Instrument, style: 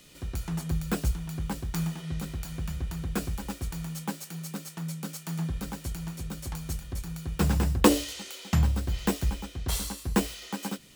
drum kit, jazz